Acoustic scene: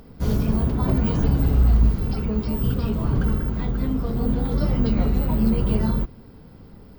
bus